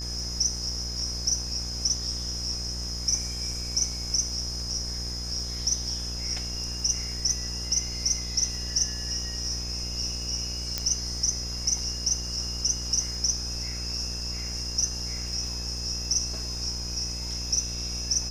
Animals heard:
Amazonian Motmot, Black-faced Antthrush, Dusky-capped Greenlet, Gray Antbird, Hauxwell's Thrush, Purple-throated Fruitcrow, Screaming Piha, Thrush-like Wren, White-throated Woodpecker